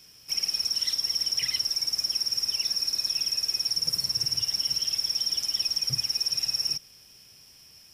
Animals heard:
Sulphur-breasted Bushshrike, White-browed Sparrow-Weaver